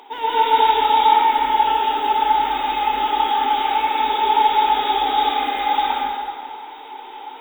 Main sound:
mosquito